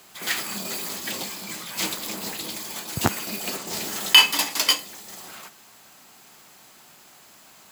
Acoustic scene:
kitchen